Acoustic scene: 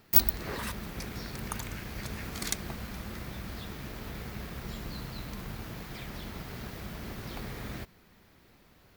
park